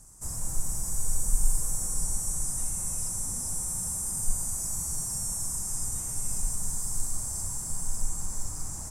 Used H4n for recording
Ambience High Park Toronto Early Evening August 19, 2021
Cricket and Insect Buzzing
Background Traffic
Helicopter Above starts around 1:21
Park, Background, High, Crickets, Buzzing, Field, Helicopter, Traffic, Insect, Recording, Ambience, above